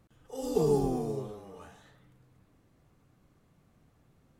"OOOH" group of males sound
sound of men empathising with someone who has had accident
crowd, pain, sympathy